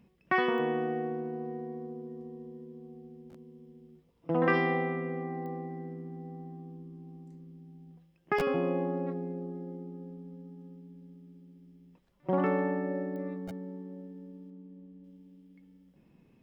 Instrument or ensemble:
electric guitar